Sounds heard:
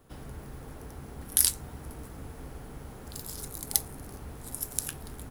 crack